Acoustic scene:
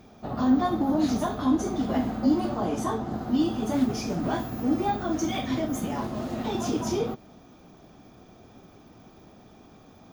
bus